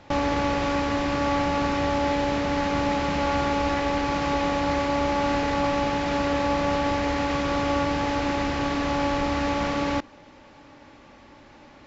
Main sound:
fan